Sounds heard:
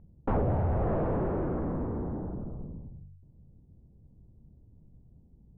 explosion